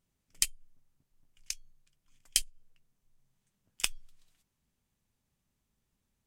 noise of a cigarette lighter, recorded using Audiotechnica BP4025, Shure FP24 preamp, PCM-M10 recorder
flame, smoking, tobacco, collection, gas, zippo, disposable, clipper, cigarette, lighter